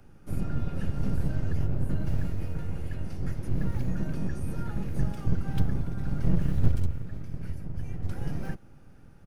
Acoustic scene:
car